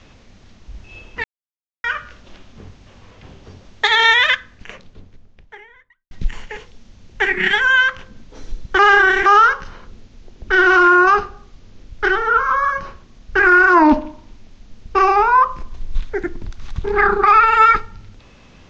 my cat uses to sing at night. this is a recording of it, maybe its an important message.